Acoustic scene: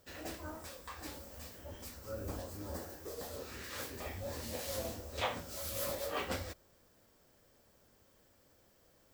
restroom